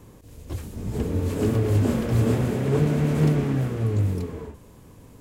09 Car engine
car, CZ, Czech, engine, Panska